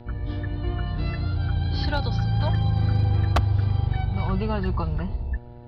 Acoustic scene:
car